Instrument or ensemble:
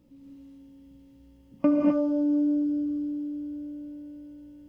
electric guitar